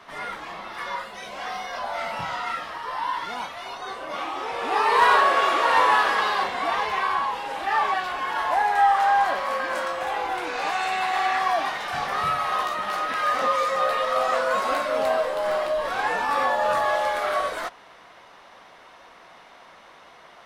Soccer stadium Booohh
Field recording of a Dutch soccer match at the Cambuur Stadium in Leeuwarden Netherlands.
crowd, football, footballmatch, match, public, soccer, stadium